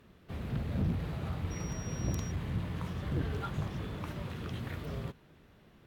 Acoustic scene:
residential area